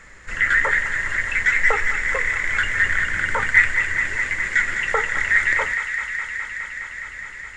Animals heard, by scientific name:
Boana bischoffi, Boana faber, Sphaenorhynchus surdus